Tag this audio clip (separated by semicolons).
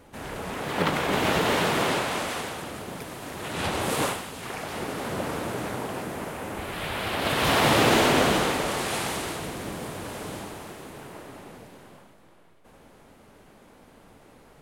ambiance; ambience; ambient; beach; field-recording; fieldrecording; loud; rocking; sand; sfx; storm; summer; thailand; water; waves